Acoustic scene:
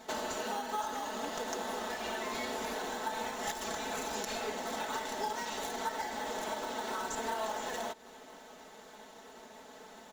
crowded indoor